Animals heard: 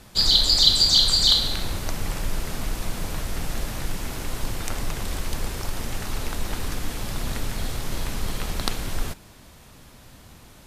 Ovenbird